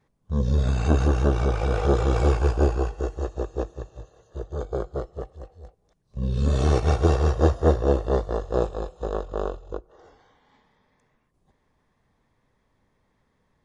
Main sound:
laughter